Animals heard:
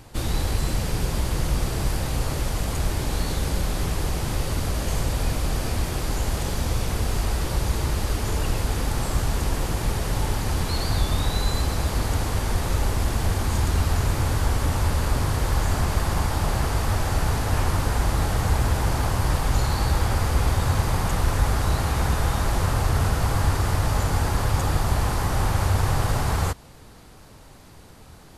Eastern Wood-Pewee